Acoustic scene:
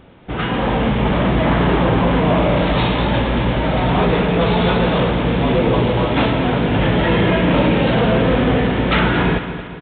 cafe